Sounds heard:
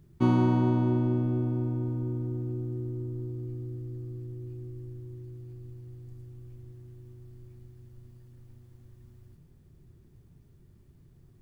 acoustic guitar, guitar, plucked string instrument, musical instrument, music